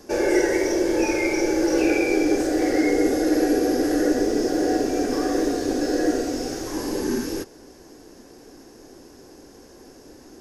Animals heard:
Hauxwell's Thrush, unidentified bird